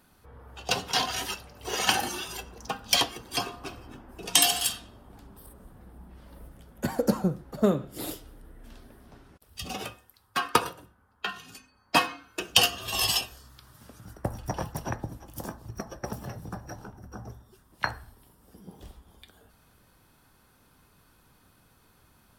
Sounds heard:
cutlery dishes